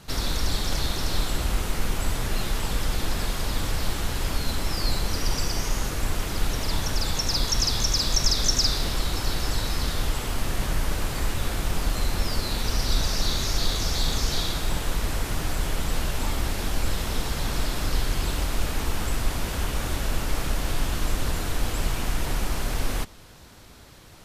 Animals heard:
Black-throated Blue Warbler, Ovenbird